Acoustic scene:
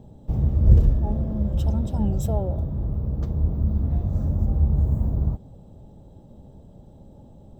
car